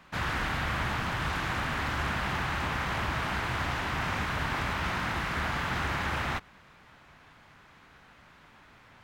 sea and wind
Well, if you look on the geotag of this recording you can see, that I´ve been there before and again it was soo early in the morning and there were soo may seabirds: just not saying or singing anything. Instead the distant sea, wind in the forest and all that sounding pretty whitenoisish. MKH 60 microphones into Oade FR-2le.
field-recording, wind, sea, waves, denmark